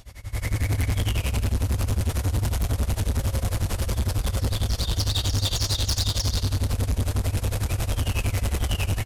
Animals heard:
Northern Cardinal, Ovenbird